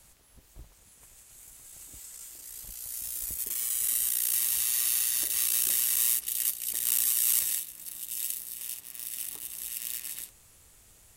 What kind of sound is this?
Bug Zapper Long moth electrocution
A bug zapper recording of a big moth getting fried. It was recorded on July 4 so you can hear the fire crackers in the background a little bit.